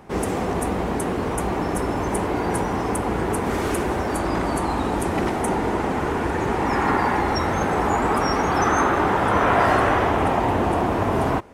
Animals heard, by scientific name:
Yoyetta humphreyae